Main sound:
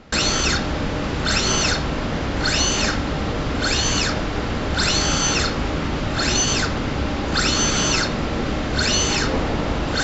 slide rail